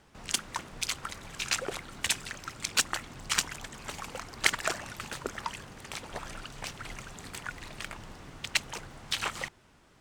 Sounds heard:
water, splash and splatter, liquid